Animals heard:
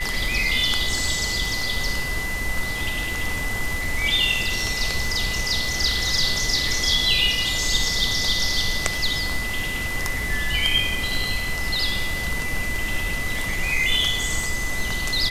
Blue-headed Vireo, Ovenbird, Wood Thrush